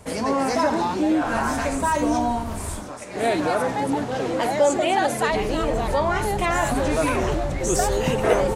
4propri8 vozes
Voices recorded during a religious street party in a small village in Brazil called Diamantina.
portuguese, voice, street